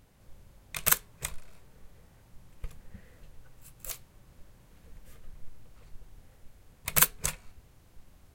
Me cocking and then firing the shutter of a 1930's Ihagee Prontor 2 folding camera at different speeds.